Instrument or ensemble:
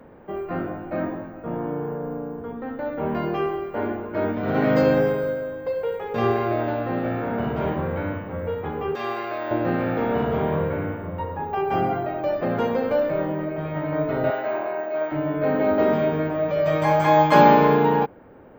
solo piano